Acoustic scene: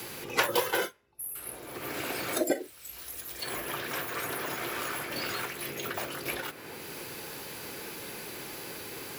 kitchen